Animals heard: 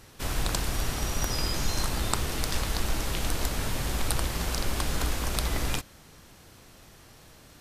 Black-throated Green Warbler